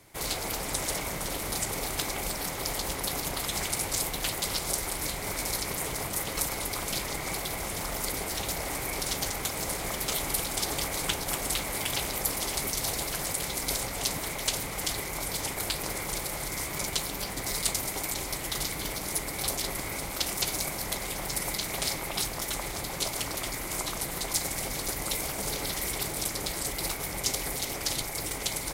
rainfrog loop 1
Frogs sing in the pond as spring rain falls. This is the loopable version (the others will not loop well due to changes in wind volume). I didn't do anything special to loop this track but it seems to loop well on gapless repeat. Recorded with stereo omnidirectional mics placed on the windowsill.
nature, frogs, loop, rain, spring, field-recording, night